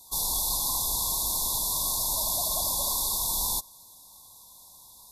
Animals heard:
Erckel's Francolin, Wild Turkey